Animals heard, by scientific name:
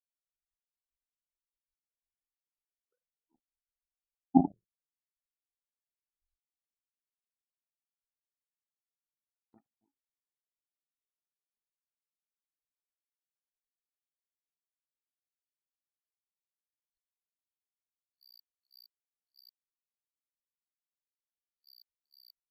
Eumodicogryllus bordigalensis